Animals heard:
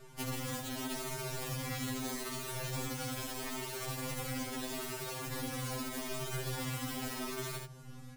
unidentified bird